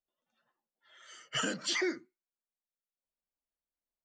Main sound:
sneeze